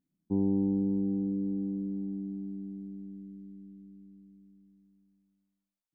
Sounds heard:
bass guitar, guitar, plucked string instrument, musical instrument, music